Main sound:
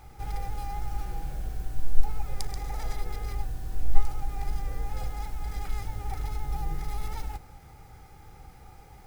mosquito